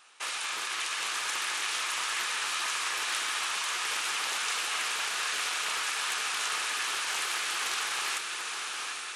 COLIN Nina 2014 2015 raining
I recorded this sound of 00:08 seconds with my camera. I took the sound of the rain from outside. I separated the sound from the video. After that, I copied the sound two times, then I put one on the right channel and the other on the left channel. And I mixed it together.
I used different effects to make the sound intense:
Noise reduction
Tempo: -10
Adjustable fade : linear out
Reflection
Normalize
//Typologie de Schaeffer:
X- Continu complexe & V’ Impulsion variée
//Morphologie de Schaeffer:
Masse: son cannelé
Timbre harmonique: éclatant
Grain: de frottement - rugueux
Allure: absence de vibrato
Dynamique: attaque abrupte
Profil mélodique:variation serpentine
Variation serpentine
Calibre: presence de filtrage